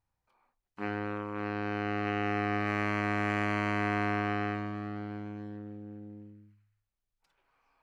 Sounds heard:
wind instrument and woodwind instrument, musical instrument, music